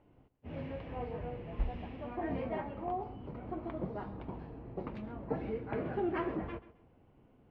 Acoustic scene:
cafe